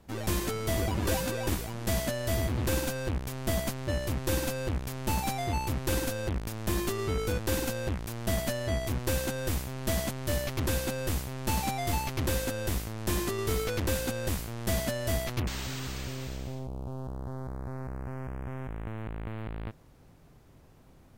150bpm loop created for the Android game Storm RG.